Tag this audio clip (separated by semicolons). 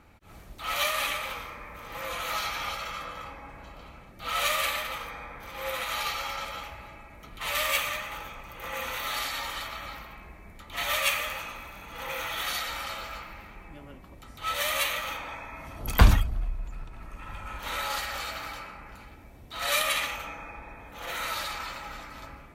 creak; creaking; creaky; door; door-creaking; hinge; rusty; squeak; squeaky